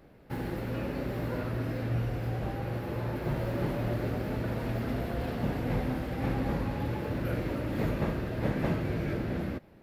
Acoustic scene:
subway station